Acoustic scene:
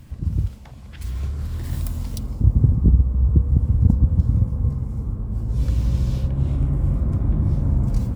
car